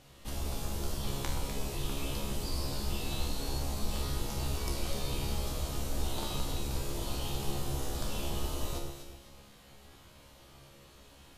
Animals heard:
Eastern Wood pewee, Hermit Thrush, Red-eyed Vireo